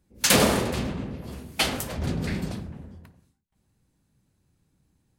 long-metal-hit-01
Metal hits, rumbles, scrapes. Original sound was a shed door. Cut up and edited sound 264889 by EpicWizard.
bell, blacksmith, clang, factory, hammer, hit, impact, industrial, industry, iron, lock, metal, metallic, nails, percussion, pipe, rod, rumble, scrape, shield, shiny, steel, ting